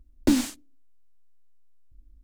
Dubstep Snare 1
A quick snae I made in fl studio with a layered high tom and white noise snare. Hope you can use it in your productions.
trance, drumnbass, bass, dubstep, punchy, fl-studio, hard, heavy, skrillex, high-pitched, music, drum, drumstep, snare